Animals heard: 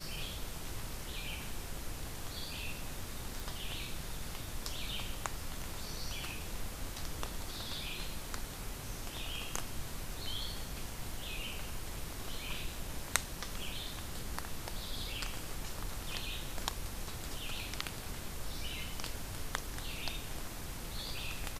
Red-eyed Vireo